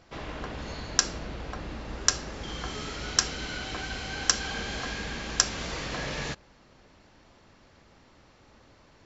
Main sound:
valve